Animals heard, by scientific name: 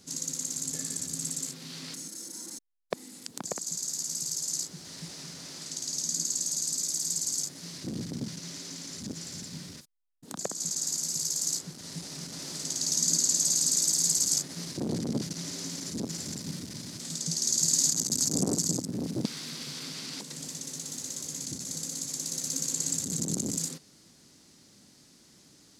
Chorthippus biguttulus